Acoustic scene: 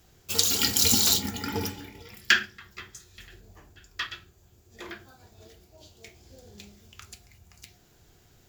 restroom